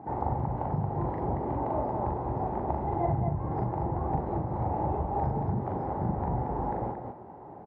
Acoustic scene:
residential area